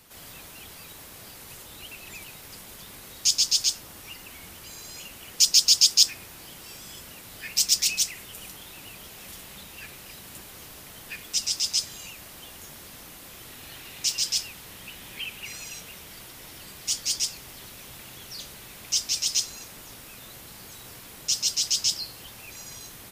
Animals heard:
Gray-backed Camaroptera, Tawny-flanked Prinia